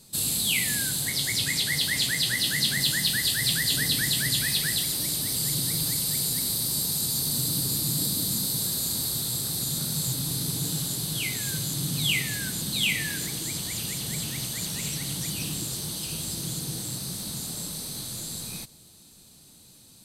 Recording made about 7AM on a warm summer morning in late July. Recording made with my Zoom H4N using my home-made parabolic microphone. Notice the ebb and flow of the insects, almost mesmerizing.